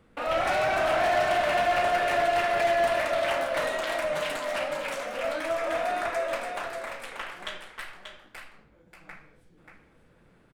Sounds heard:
cheering, human group actions